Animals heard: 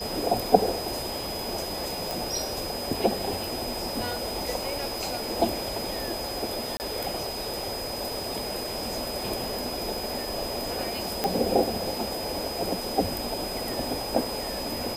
Cinnamon-chested Bee-eater